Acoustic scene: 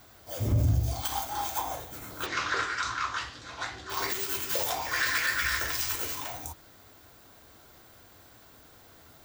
restroom